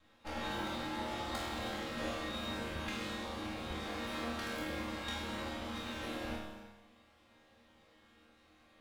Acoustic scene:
subway station